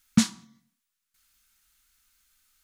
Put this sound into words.
Snare14x65CustomMahoganyRightHandSoft
Sampled from a custom 14inch by 6.5inch mahogany single ply (steambent) snare. Mics used were a shure sm57 close mic, and neumann km 84s in an x-y position as close as I could get to my head, to best approximate the sound the drummer hears from his perspective. Available in left and right hand variations with four increasing velocities; soft, mid, hard, and crack.
stereo, acoustic